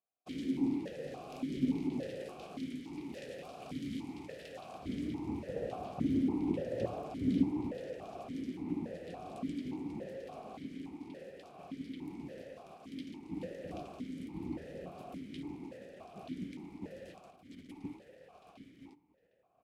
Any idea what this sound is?
Field-recording of thunderstorm starting with heavy rain.
flash, thunderstorm, field-recording, rain, nature, thunder-storm, weather, thunder, raining, storm, lightning